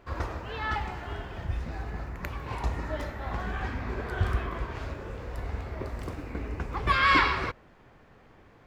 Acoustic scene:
residential area